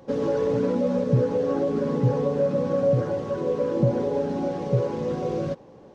Cyber Ambient Dreamscape
ambient, artificial, atmosphere, cyber, deep, digital, divine, dream, Dreamscape, dreamy, drone, electronic, evolving, experimental, granular, multisample, organ, pad, reaktor, smooth, sound, soundscape, space, sweet, synth, texture, warm, wide